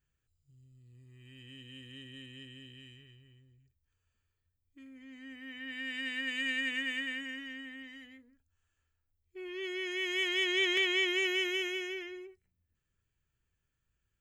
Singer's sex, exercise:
male, long tones